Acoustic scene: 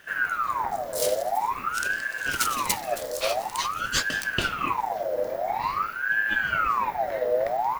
park